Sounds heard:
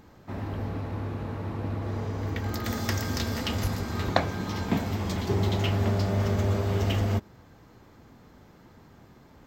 footsteps, microwave, phone ringing, running water